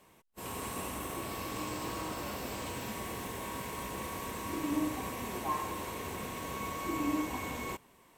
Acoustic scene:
subway